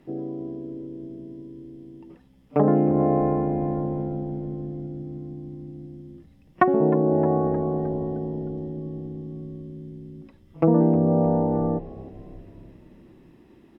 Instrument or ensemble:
electric guitar